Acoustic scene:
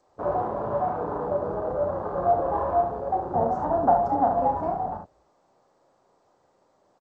car